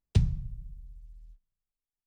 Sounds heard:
bass drum, drum, percussion, musical instrument, music